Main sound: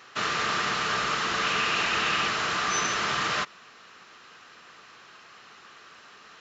valve